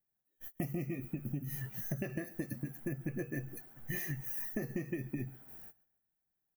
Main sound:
laughter